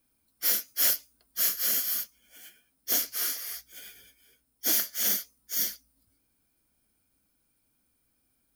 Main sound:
sniff